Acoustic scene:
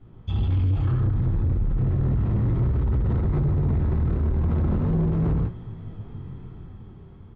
car